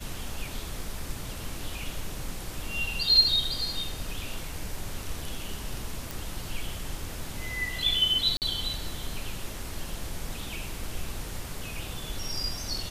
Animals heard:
Hermit Thrush, Red-eyed Vireo